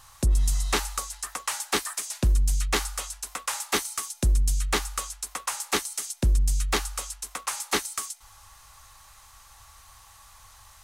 Created in Hydrogen and Korg Microsampler with samples from my personal and original library.Edit on Audacity.
beat, bpm, dance, drums, edm, fills, free, groove, hydrogen, kick, korg, library, loop, pack, pattern, sample